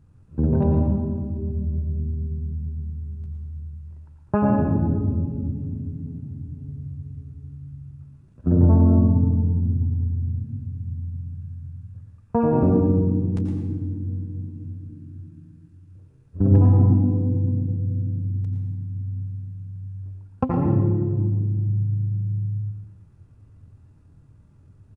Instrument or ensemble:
electric guitar